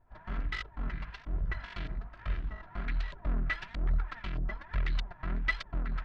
Zero Loop 4 - 120bpm
Percussion, Zero, 120bpm, Loop, Distorted